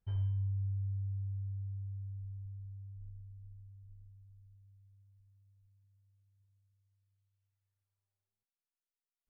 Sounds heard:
keyboard (musical), musical instrument, music